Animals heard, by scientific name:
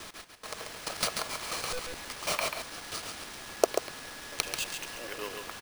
Tessellana tessellata